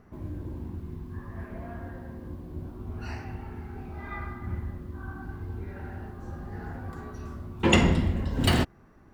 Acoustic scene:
elevator